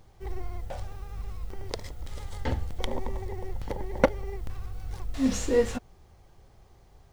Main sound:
mosquito